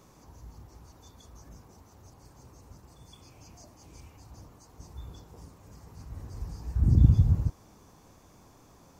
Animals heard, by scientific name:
Popplepsalta aeroides